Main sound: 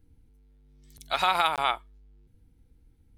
laughter